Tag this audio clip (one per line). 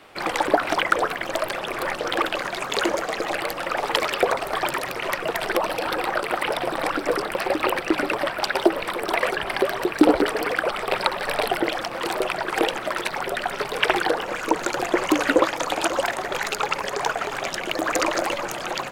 river
water
stream
flow
relaxation
loop
trickle
ambient
noise
dribble
field-recording
relaxing